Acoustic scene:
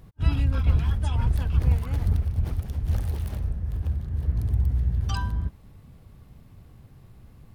car